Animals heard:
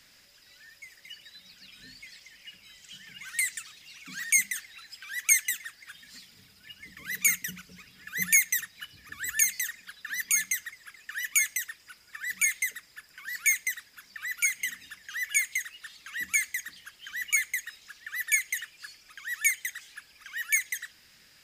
D'Arnaud's Barbet